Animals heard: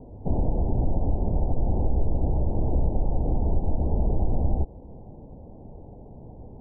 Red-eyed Vireo